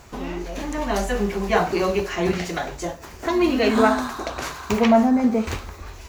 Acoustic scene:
crowded indoor